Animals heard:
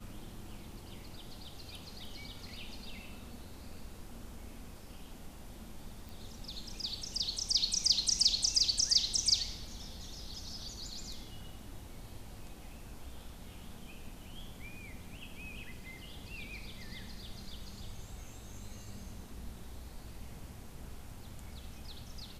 Black-and-white Warbler, Black-throated Blue Warbler, Chestnut-sided Warbler, Ovenbird, Rose-breasted Grosbeak, Scarlet Tanager, Wood Thrush